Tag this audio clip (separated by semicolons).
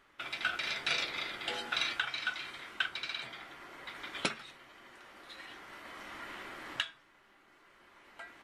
christmas; cooking; domestic-sounds; field-recording; kitchen; noise